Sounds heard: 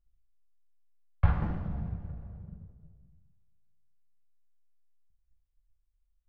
explosion